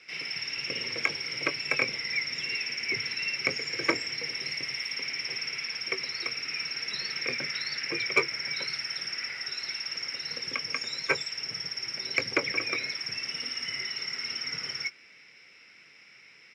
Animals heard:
Pale White-eye, Red-cheeked Cordonbleu